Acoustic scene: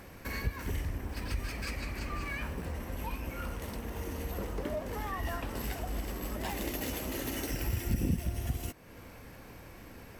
park